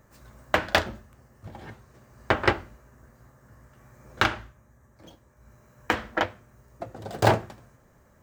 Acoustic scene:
kitchen